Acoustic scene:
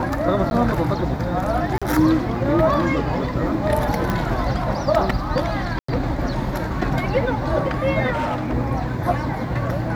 park